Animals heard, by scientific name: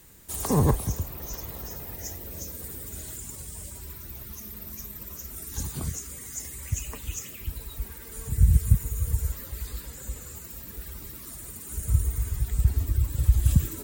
Yoyetta timothyi